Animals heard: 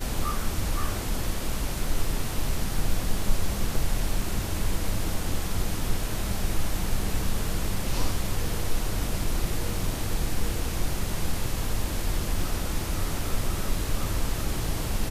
American Crow